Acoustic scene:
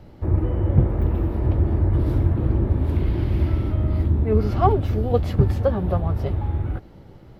car